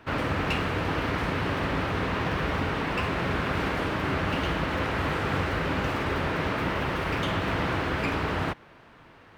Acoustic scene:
subway station